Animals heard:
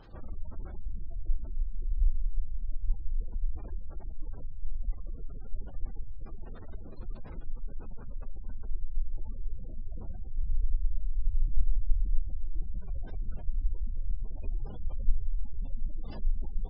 Eastern Wood pewee